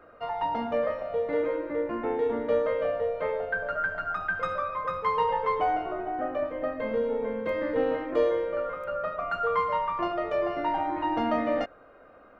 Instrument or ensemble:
solo piano